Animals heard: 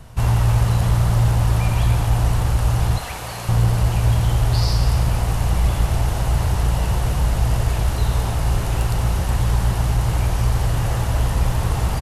American Woodcock, Gray Catbird